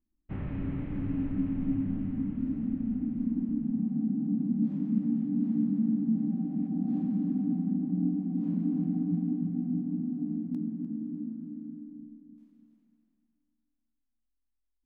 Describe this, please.
Unearthly drone with some kinda "banging" sound in the backround.
That banging actually wasn't intentional at all, it seemed to just be a part of the original generated tones i used as the base sound for this or something.
creepy, drone, scary, unearthly